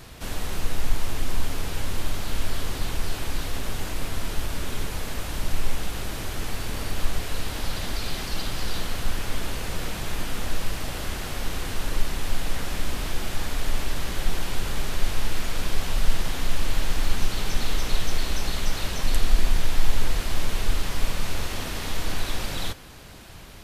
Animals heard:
Black-throated Green Warbler, Ovenbird